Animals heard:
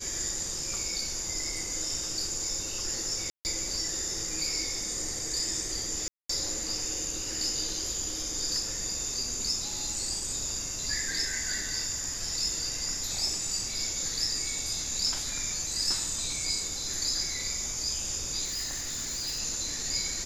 Hauxwell's Thrush, Olivaceous Woodcreeper, Screaming Piha, Solitary Black Cacique, Spot-winged Antshrike, White-rumped Sirystes